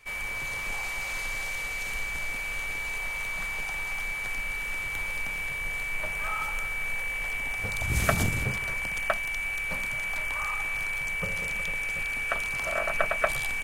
E. Mieville, Les champs du Buto blanc
Composition by french sound artist Emmanuel Mieville, using field-recordings from Normandy.
electroacoustic, field-recording, musique-conrte